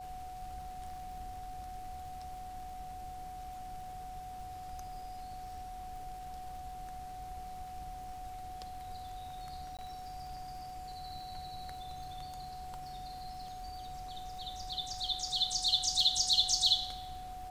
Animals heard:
Black-throated Green Warbler, Ovenbird, Winter Wren